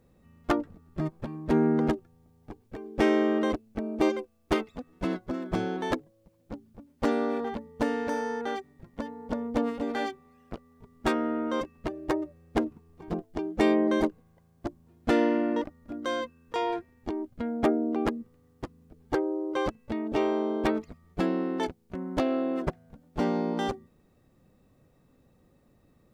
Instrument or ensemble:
acoustic guitar